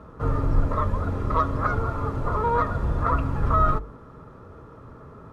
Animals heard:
Canada Goose